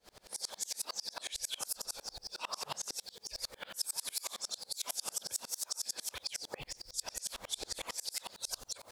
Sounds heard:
whispering, human voice